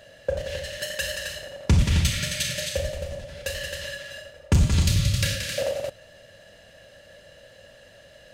Glitch Drum loop 4c - 2 bars 85 bpm
Loop without tail so you can loop it and cut as much as you want.